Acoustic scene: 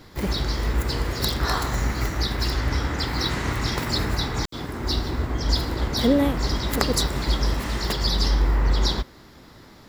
park